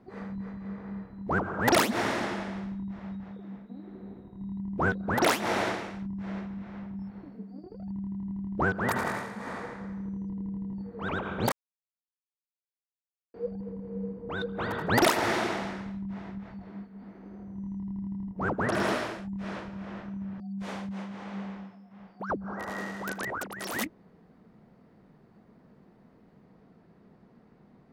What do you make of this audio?
starObject Resostan
Careless asteroid whispers in the dark (of space).